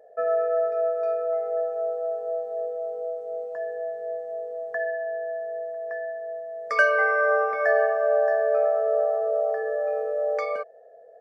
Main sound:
bell